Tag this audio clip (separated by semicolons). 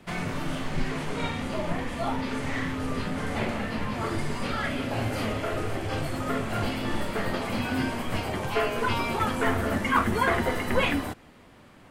Arcade; soundscape; ambience; Machine; computer; coins; Games; Seaside